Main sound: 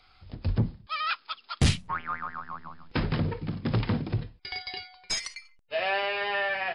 sheep or goat bleat